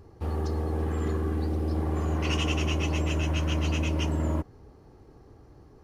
An airplane fades in, and as it gets closer a Magpie starts calling, frightened/inspired by the roaring of the engine. Over the fading out of the plane you can hear the magpie still calling, bird chirps, moos, and in general ambiance of marshes in a summer morning. Mic was a Sennheiser ME62 on a K6 system.